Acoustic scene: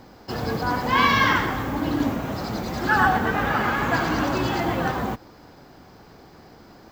park